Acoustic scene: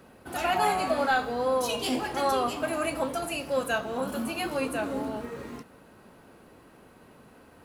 cafe